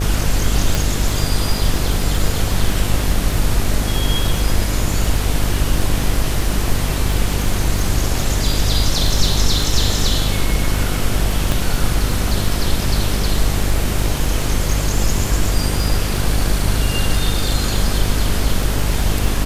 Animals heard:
Black-throated Green Warbler, Blackburnian Warbler, Hermit Thrush, Ovenbird, Red Squirrel